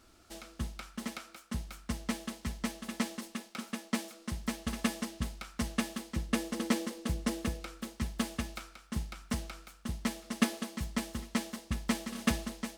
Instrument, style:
drum kit, latin